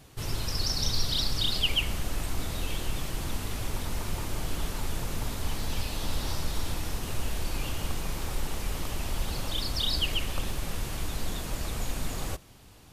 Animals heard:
Black-and-white Warbler, Mourning Warbler